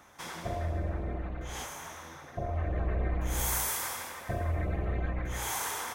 Right Behind The Wall c 3
Just a simple Drone inspired by DooM (PSX) soundtrack, Quake or anything similar.
2 Samples, 2 Synth used
No this is not me breathing, its a Monster thats right round the Corner in Front of you (behind you, if you arent cautios !)
Now you can decide to continue walking forward, or stay where you are.
doom, drone, quake